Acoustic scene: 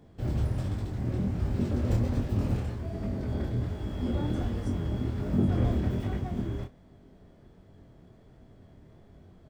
bus